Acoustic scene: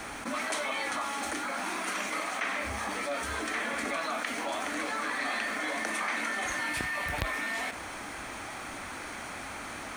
cafe